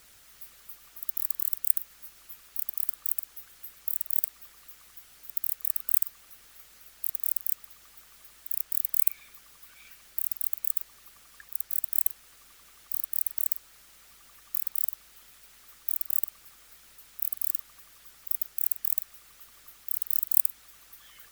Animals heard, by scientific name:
Barbitistes yersini